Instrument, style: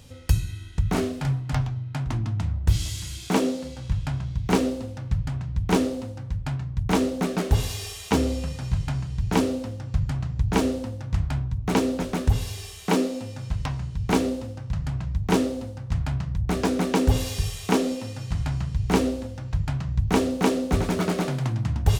drum kit, rock